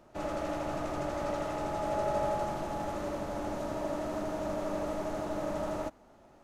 INT TECHNICAL ROOM MECHANICAL SPIN
Recorded at -2 floor of hospital. Room with big building warming mashines.
int, mashines, mechanical, room, spin, technical